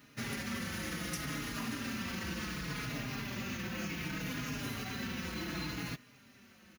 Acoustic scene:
subway station